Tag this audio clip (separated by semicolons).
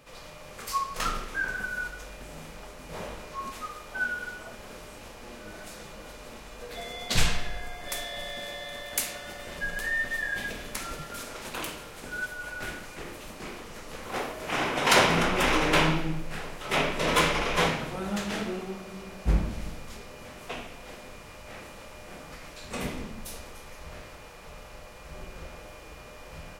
building; field-recording; Norway; carpenters; construction-area; g; atmos; renovating; working; Lofoten; hammering; Norge; Kabelv; constructing; saw; drilling